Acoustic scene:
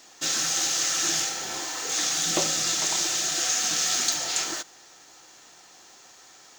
restroom